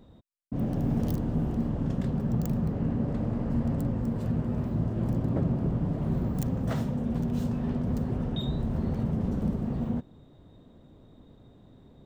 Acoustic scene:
bus